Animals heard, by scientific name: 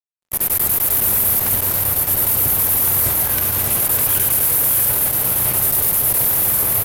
Myopsalta mackinlayi